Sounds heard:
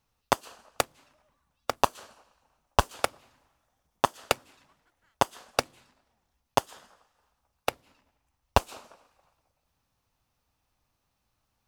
fireworks, explosion